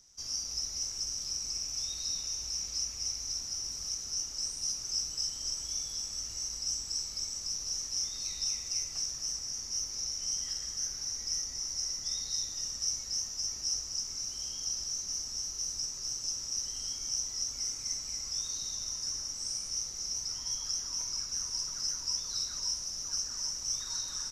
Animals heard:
Black-faced Antthrush, Buff-throated Woodcreeper, Hauxwell's Thrush, Piratic Flycatcher, Pygmy Antwren, Thrush-like Wren, unidentified bird